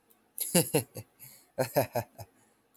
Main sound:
laughter